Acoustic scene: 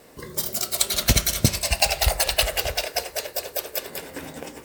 restroom